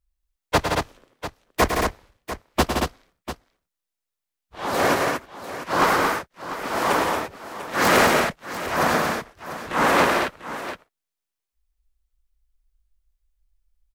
Footsteps Mountain Boots Wet Sand Sequence Mono
Footsteps sequence on Wet Sand - Mountain Boots - Walk (x24) // Run (Sequence) // Jump (x5) // Scuff (x7) // Scrape (x6) //
Gear : Rode NTG4+
boot, boots, feet, foley, foot, footstep, footsteps, jump, land, mountain, run, running, sand, scrape, scuff, shoe, shoes, sprint, step, steps, walk, walking, wet